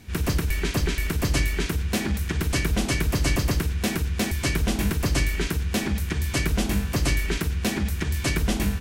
rotor pt1 remix
rotor pt1 sample rework (slices) with vst slicex + a new snare + a new kick.
All mixing with fl studio sequencer and final edition with doundforge 7
beat, beats, bigbeat, breakbeat, breakbeats, drum, drumbeat, drum-loop, drumloop, drums, loop, loops, quantized, remix, snare